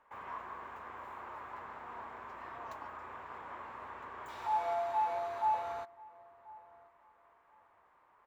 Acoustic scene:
subway